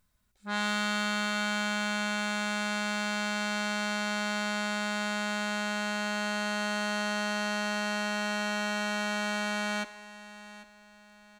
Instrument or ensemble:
accordion